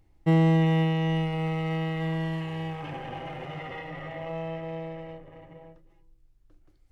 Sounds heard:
bowed string instrument, musical instrument, music